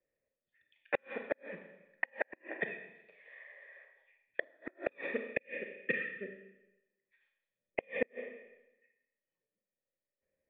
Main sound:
cough